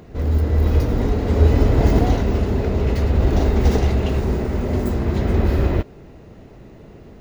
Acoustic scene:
bus